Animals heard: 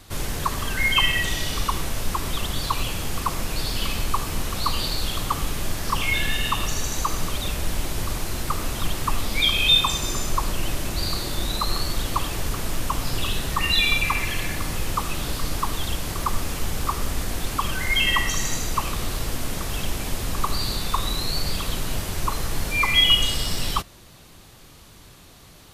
Eastern Wood pewee, Red-eyed Vireo, Unknown Mammal, Winter Wren, Wood Thrush